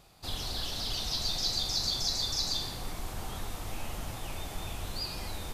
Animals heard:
Black-throated Blue Warbler, Eastern Wood pewee, Ovenbird, Scarlet Tanager